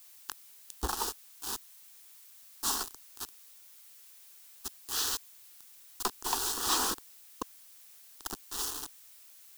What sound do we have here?
wood 03b slippers shuffle
Shuffling on a wooden floor: slippers. Recorded with a ZOOM H2 in a basement of a house: a large wooden table placed on a carpet over concrete. Normalized with Audacity.